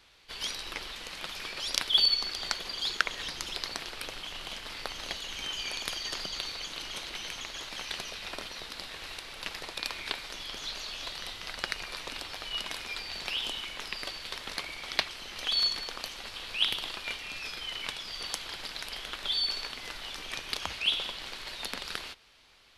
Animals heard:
Apapane, Iiwi